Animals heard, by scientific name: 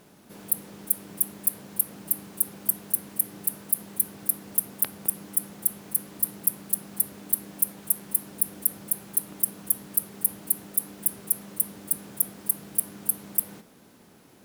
Decticus albifrons